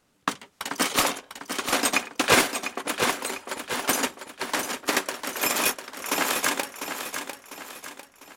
mixing glass pieces